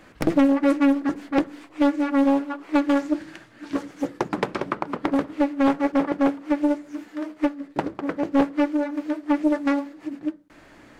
Chair Sliding Quickly
I'm sliding a chair over the floor in rapid motions. Recorded with Edirol R-1 & Sennheiser ME66.
bee, bees, chair, flies, fly, glide, gliding, mosquito, mug, nest, noise, noisy, quickly, rapidly, slide, sliding, squeak, squeaking, squeaks, squeaky, wasp, wasps